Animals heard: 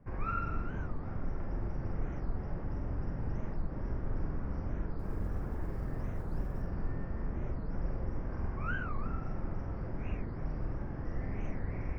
Black-faced Antthrush, Plumbeous Antbird, White-throated Toucan, unidentified bird